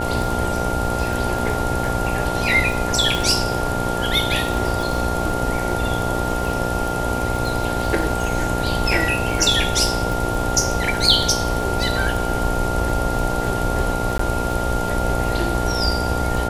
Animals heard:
Gray Catbird